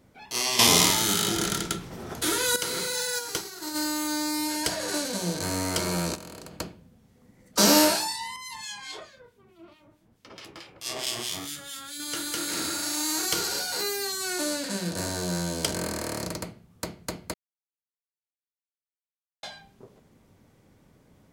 wood door closet cabinet armoir open close creak slow ship hull list
ship, armoir, wood, hull, open, closet, close, cabinet, list